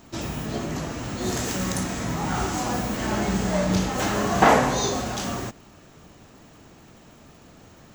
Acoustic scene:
cafe